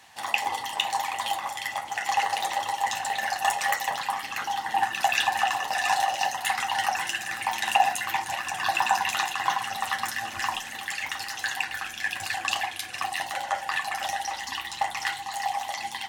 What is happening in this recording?
water gurgling in the bath overflow hole full circle
Water gurgling bath overflow hole. At first time water level is over overflow hole, then gurgling appear and when water level down - gurgling disappear.
gurgling, overflow-hole